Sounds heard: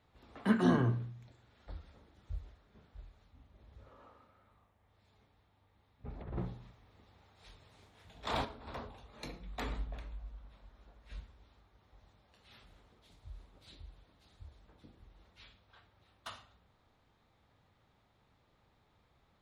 footsteps, light switch, wardrobe drawer open close, window open close